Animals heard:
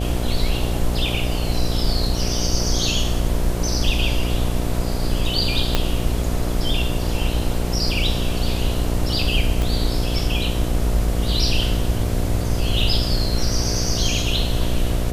Black-throated Blue Warbler, Red-eyed Vireo